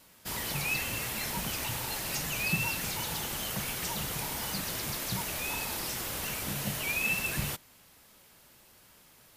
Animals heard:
Blue-naped Mousebird